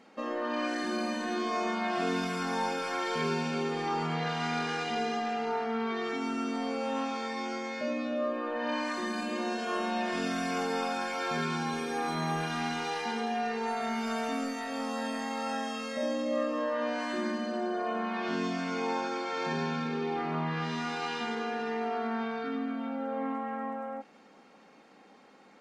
ambient type melody
Some type of tamboura preset on dexed.
melody, ambient, dx7, sound, melodic